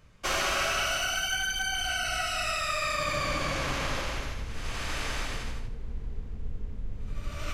Edited version of one of squeaky chair in the office recordings processed with Paul's Extreme Sound Stretch to create a ghostlike effect for horror and scifi purposes.
squeak, scary, spooky, evil, haunting, paranormal, texture, stretch, demonic, ghost, chair